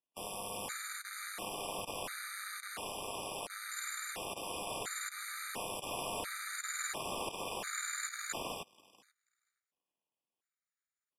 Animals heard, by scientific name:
Neoconocephalus triops